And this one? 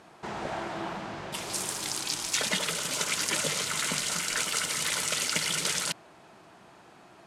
hose pouring into a bucket
hose, water, outside